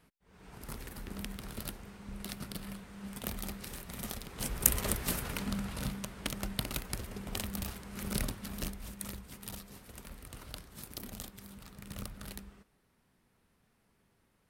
Scratching Noise
A repetitive quiet scratching sound, also possibly could be used for a digging sound; you be the judge.
tearing, claw, dig, animal, digging, scratching